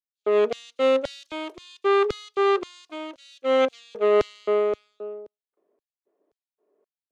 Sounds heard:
wind instrument and woodwind instrument, musical instrument, music